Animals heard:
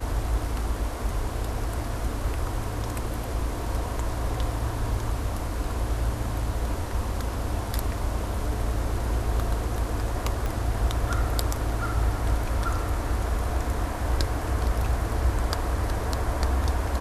American Crow